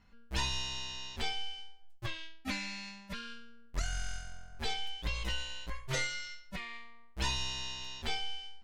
-140 Dried Fungas bass loop dry
futuristic wasteland instrument
bass, distorted, dusty, hard, melody, phase, progression, radiated, western